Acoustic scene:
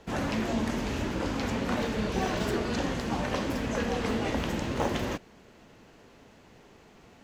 crowded indoor